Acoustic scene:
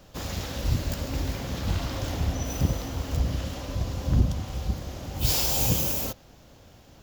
residential area